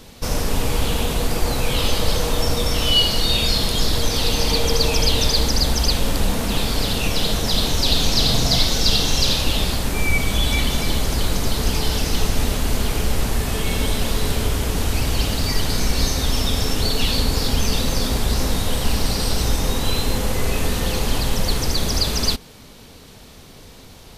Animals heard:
Black-throated Blue Warbler, Blackpoll Warbler, Chestnut-sided Warbler, Eastern Wood pewee, Hermit Thrush, Indigo Bunting, Ovenbird, Red-eyed Vireo, Wood Thrush